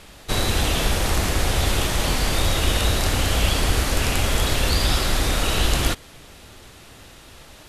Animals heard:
Eastern Wood-Pewee, unidentified bird